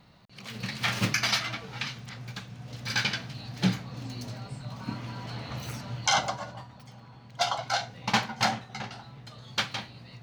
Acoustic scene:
restaurant